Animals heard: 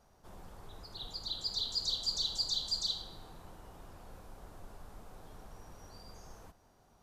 Black-throated Green Warbler, Ovenbird